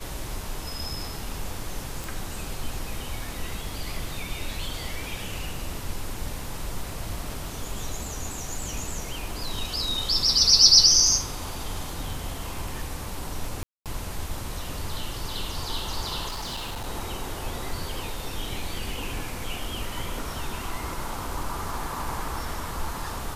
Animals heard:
American Robin, Black-and-white Warbler, Black-throated Blue Warbler, Eastern Wood pewee, Ovenbird, Red Squirrel, Scarlet Tanager, Veery, White-throated Sparrow